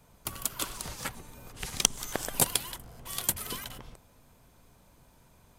A friend recorded the sound of inserting and removing a CD via a mac. Turtle beach headset.
dvd-drive, insert, loading, unload, deject, motor, load, dvd, computer, eject, mac, remove, cd